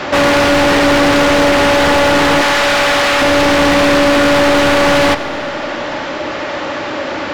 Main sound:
fan